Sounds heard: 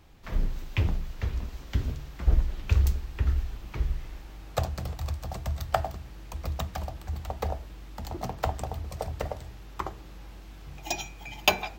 cutlery dishes, footsteps, keyboard typing